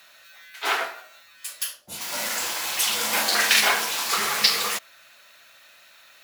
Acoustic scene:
restroom